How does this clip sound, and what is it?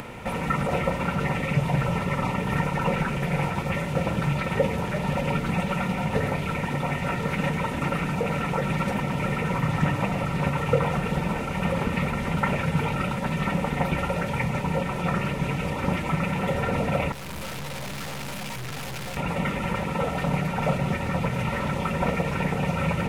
water pump sewer water stream
Water pump goes to a sewage system that is audible moving a lot of water.
sewer, stream, water, waterpump